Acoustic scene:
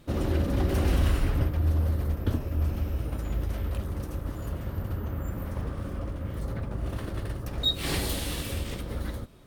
bus